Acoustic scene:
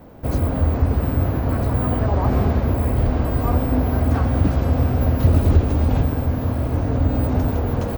bus